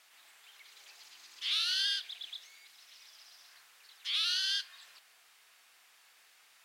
2012-04-29 spotted towhee
I went to record at a wildlife refuge today and I expected it to be quiet but unfortunately a huge train would pass every few minutes and also airplanes were constantly flying around. But in any case at one point this spotted-towhee came close to the mics and with a highpass filter it became an ok recording. He made two types of sounds, which was nice of him to share.
Recorded with a pair of AT4021 mics into a modified Marantz PMD661 and edited with Reason.